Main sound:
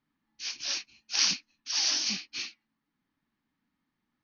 sniff